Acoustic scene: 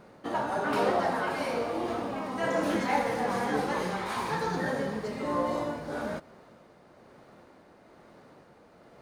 crowded indoor